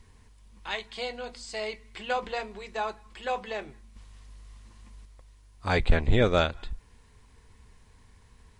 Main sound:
speech